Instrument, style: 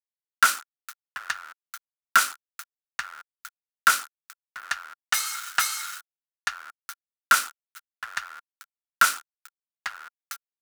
drum kit, hiphop